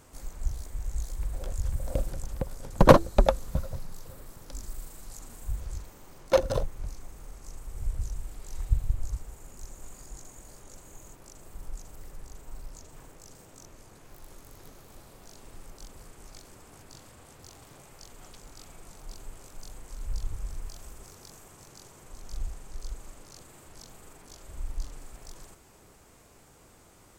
Meadow Alps 2
Recorded in the French Alps on Zoom H2. Features Grasshoppers and birds.
grasshoppers, zoom-h2